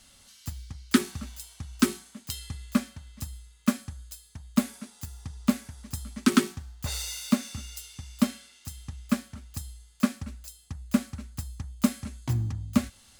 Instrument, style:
drum kit, pop